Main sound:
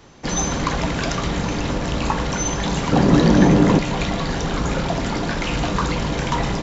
pump